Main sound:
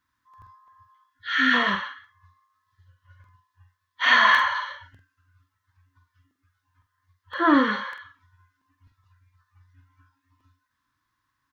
sigh